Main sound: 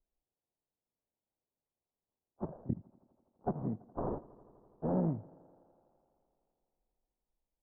cough